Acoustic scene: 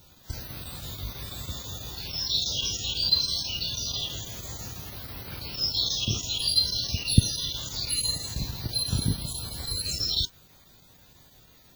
park